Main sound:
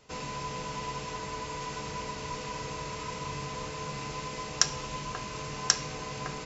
valve